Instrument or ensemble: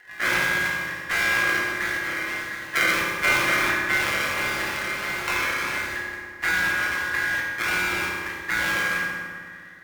acoustic guitar